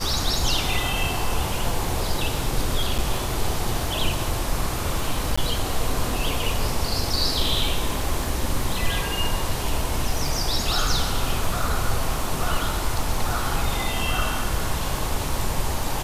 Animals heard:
American Crow, Chestnut-sided Warbler, Mourning Warbler, Red-eyed Vireo, Wood Thrush